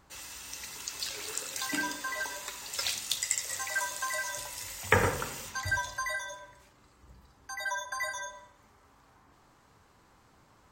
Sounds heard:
cutlery dishes, phone ringing, running water